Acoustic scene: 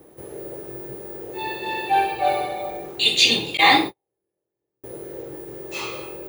elevator